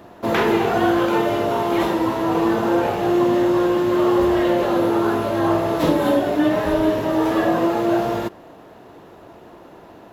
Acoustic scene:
cafe